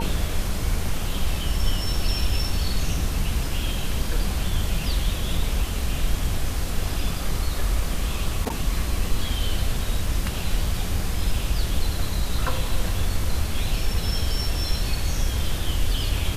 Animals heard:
Black-throated Green Warbler, Blue Jay, Red-eyed Vireo, Winter Wren